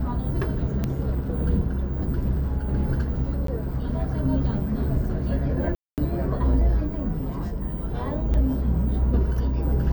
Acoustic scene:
bus